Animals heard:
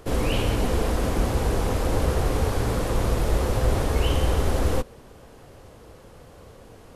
Great Crested Flycatcher